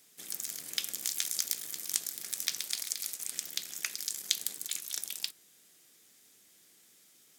Catacombs toilet recorded on DAT (Tascam DAP-1) with a Sennheiser ME66 by G de Courtivron.